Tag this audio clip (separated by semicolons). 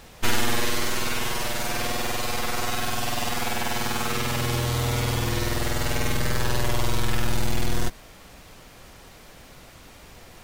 Dare-26; databending; experimental; image-to-sound; sound-experiment; unpleasant